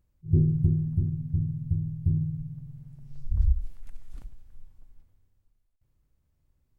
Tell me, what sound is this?
Metal Radiator Tapped Deep
Tapping on metallic object. Recorded in stereo with Zoom H4 and Rode NT4.
metal, radiator, tap, knocking, knock, heating, iron, tapping, object, metallic, deep, rhythmic, hollow